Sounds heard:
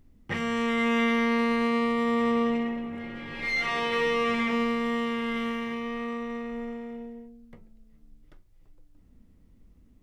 bowed string instrument, musical instrument, music